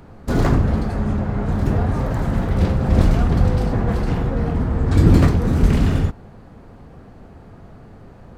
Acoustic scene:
bus